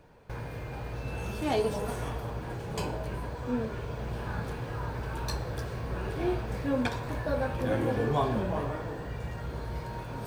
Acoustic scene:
restaurant